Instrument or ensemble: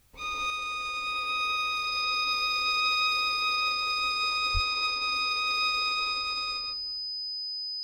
violin